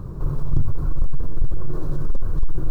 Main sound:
mosquito